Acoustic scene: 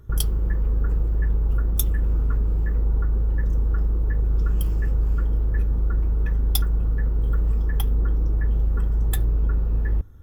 car